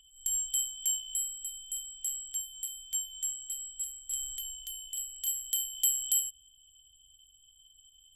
small bell 3
small bell, wchich is sometimes used like calling to meal
bell, christmas, CZ, Czech, Panska